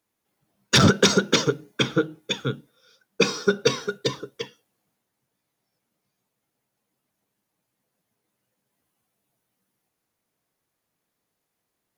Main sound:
cough